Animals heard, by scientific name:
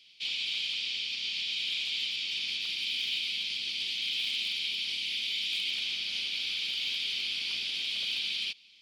Henicopsaltria eydouxii